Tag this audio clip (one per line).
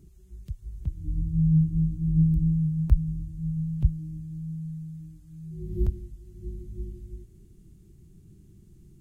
ambient
bass
cavern
cavernous
common
deep
disorder
effect
fx
inside
odds
reduct